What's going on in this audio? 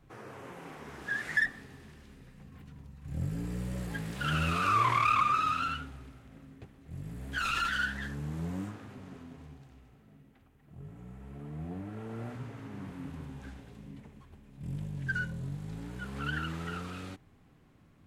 Henkilöauto, jarrutuksia, jarrutus / A car braking, screechy brakings on asphalt, Saab Gli, a 1984 model
Saab 900 Gli, vm 1984. Kirskuvia jarrutuksia asfaltilla.
Paikka/Place: Suomi / Finland / Vihti
Aika/Date: 06.03.1984
Auto, Autoilu, Autot, Brakes, Cars, Field-Recording, Finland, Finnish-Broadcasting-Company, Jarrut, Motoring, Soundfx, Suomi, Tehosteet, Yle, Yleisradio